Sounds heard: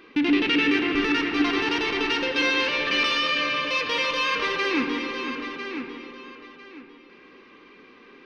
guitar, plucked string instrument, musical instrument, music